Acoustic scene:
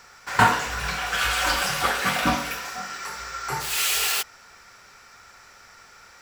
restroom